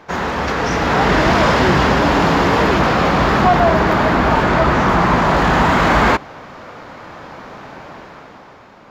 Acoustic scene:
street